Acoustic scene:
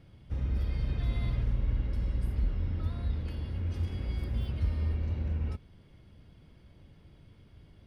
car